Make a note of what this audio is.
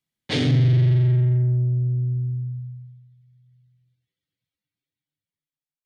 Dist Chr Bmin rock up pm
A (5th) string 2nd fret, and D (4th) string open. Up strum. Palm mute.
guitar-chords, distortion